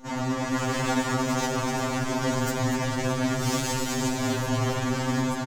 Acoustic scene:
street